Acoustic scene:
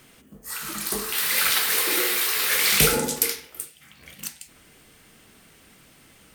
restroom